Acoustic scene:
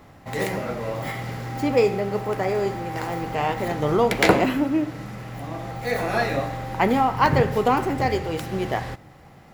cafe